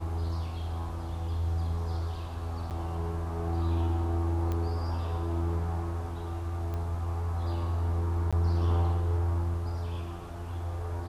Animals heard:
Ovenbird, Red-eyed Vireo